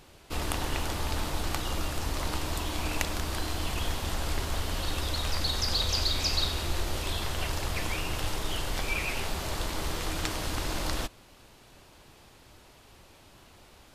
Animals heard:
Ovenbird, Scarlet Tanager